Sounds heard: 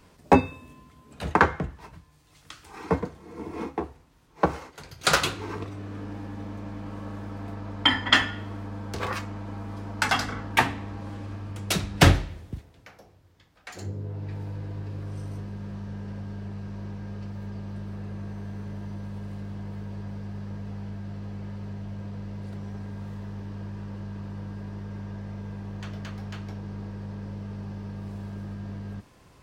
cutlery dishes, microwave